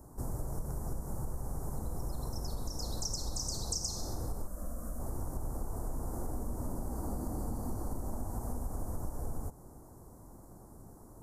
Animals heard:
Ovenbird, Pine Warbler, Red-eyed Vireo